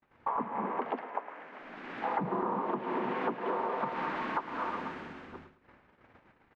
Depth Charges Kaboom SFX
Recording of me flipping an electric switch in the bathroom, when I pitched down & went on to process it with weirdo effects, sounded off an explosion like that of a depth charge.
ableton, charge, deep, depth, dive, explosion, foley, impact, processed, recording, soundeffect, soundscape, switch, underwater